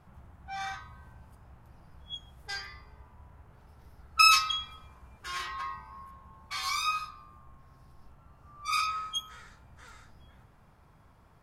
recording of a squeaky gate near a cemetery